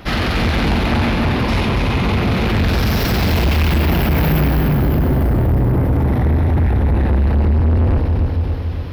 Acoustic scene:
street